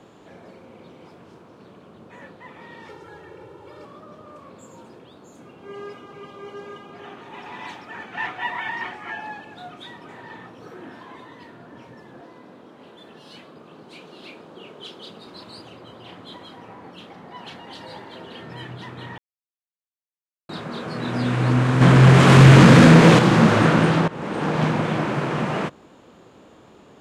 AMB S EAST LA MORNING 6
My wife and I just recently moved to East Los Angeles, and the sounds are new and wonderful. Lots of chickens, no more automatic sprinklers, and lots of early riser heading off to work. This is a stereo recording of the early morning in our new neighborhood.
Recorded with: Sound Devices 702T, Beyerdynamic MC 930 mics